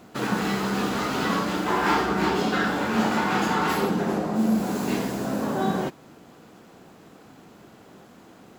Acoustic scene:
restaurant